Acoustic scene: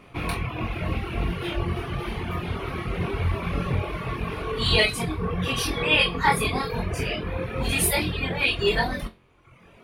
subway